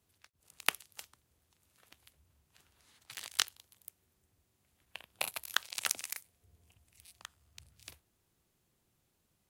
snow ice crackle gore break bone
Recording some cracking ice i stepped on.